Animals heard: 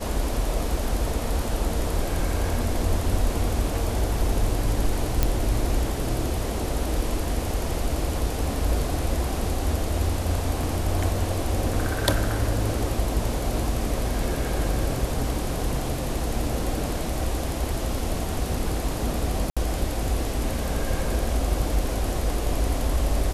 Downy Woodpecker